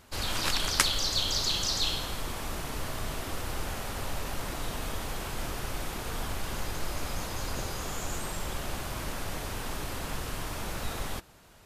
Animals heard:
Black-capped Chickadee, Blackburnian Warbler, Ovenbird